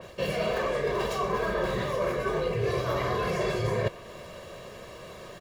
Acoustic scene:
cafe